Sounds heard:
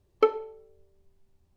bowed string instrument, musical instrument, music